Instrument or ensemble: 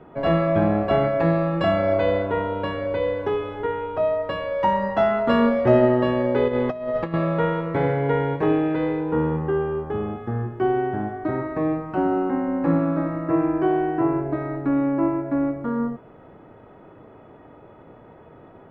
solo piano